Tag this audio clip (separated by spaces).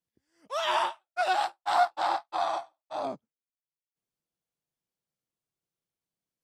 fx laughter processed